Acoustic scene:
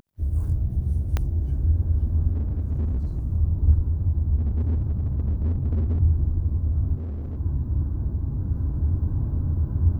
car